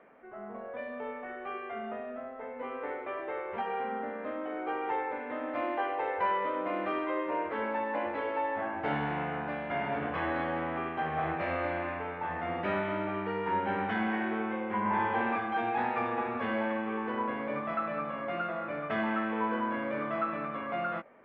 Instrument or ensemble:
solo piano